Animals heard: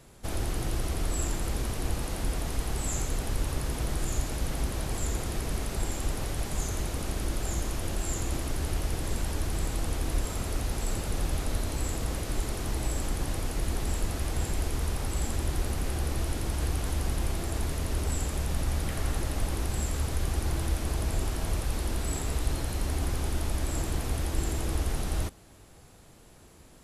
unidentified bird